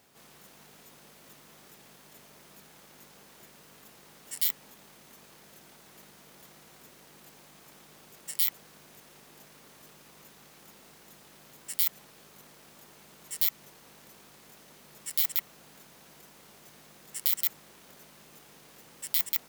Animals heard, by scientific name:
Incertana incerta